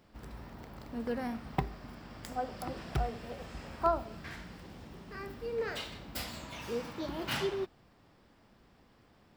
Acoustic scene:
cafe